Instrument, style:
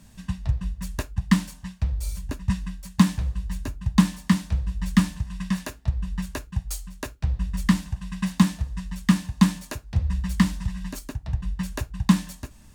drum kit, latin